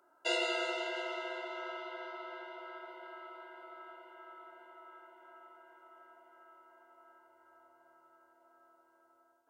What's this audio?
ride bell3
X-Act heavy metal drum kit. Zildjian Avedis Rock Ride 20". All were recorded in studio with a Sennheiser e835 microphone plugged into a Roland Juno-G synthesizer. Needs some 15kHz EQ increase because of the dynamic microphone's treble roll-off. I recommend using Native Instruments Battery to launch the samples. Each of the Battery's cells can accept stacked multi-samples, and the kit can be played through an electronic drum kit through MIDI.
ride, rockstar, tama, zildjian